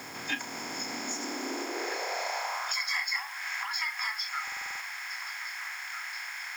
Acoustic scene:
car